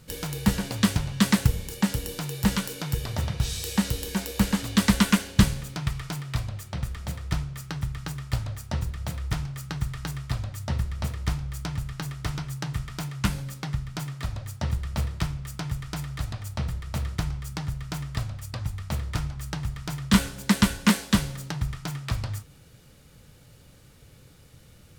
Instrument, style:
drum kit, latin